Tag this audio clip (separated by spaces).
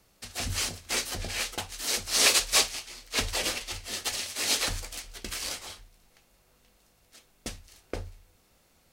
feet foley foot footstep footsteps outside run running shoe shoes shuffle step steps street walk walking